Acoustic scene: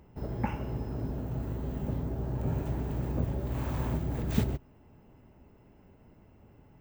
car